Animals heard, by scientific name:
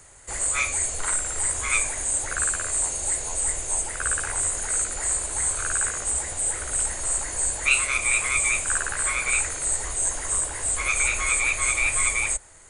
Boana albomarginata, Phyllomedusa distincta